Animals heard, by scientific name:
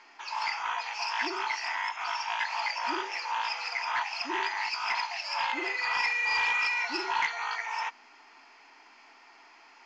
Dendropsophus minutus, Dendropsophus nanus, Elachistocleis matogrosso, Leptodactylus labyrinthicus, Physalaemus albonotatus, Pithecopus azureus, Scinax fuscovarius